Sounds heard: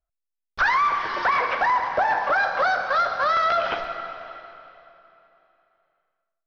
laughter, human voice